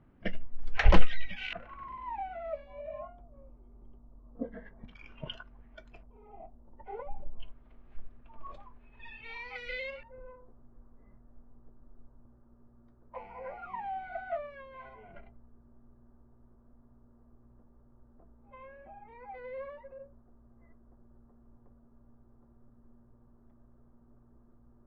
MyFreeSqueakyDoor NathanTarantla
My recording of a creaky door in my house before I put some oil on the hinge I've used in my audiobooks and productions. Enjoy!
squeaking, door, creak, squeaky, squeak, creaking, hinge, creaky, hinges, wood